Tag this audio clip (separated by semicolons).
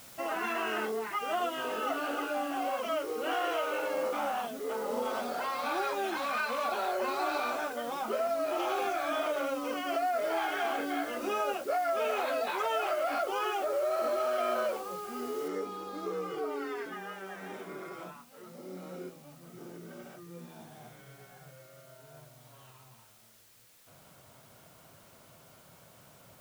terror; scary; zombies; creepy; ghost; terrifying; horror; weird